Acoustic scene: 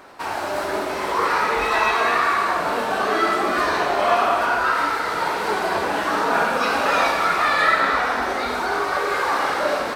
crowded indoor